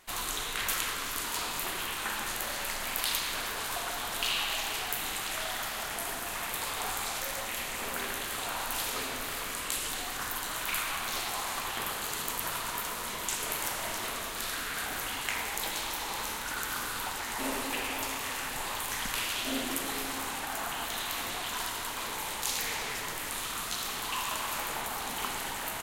teufelsberg tropfen1
We spent the afternoon at the ruins of the abandoned radarstation on the top of Teufelsberg in Berlin. It had been raining in the morning so inside the whole building there were different kind of drops to record. this is a binaural-recording. it sounds amazing with headphones.